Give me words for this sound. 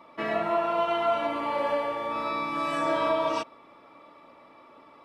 15.05.2010: about 15.00. The Church of the Sacred Heart of Jesus on Cieplicka street in Jelenia Gora-Sobieszow (Lower Silesia in south- west Poland). The requiem. The hymn singing by the nun and the congregation. At the end of the recording - the beginning of Alleluia!